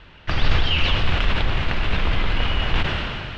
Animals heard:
Chestnut-sided Warbler, Wood Thrush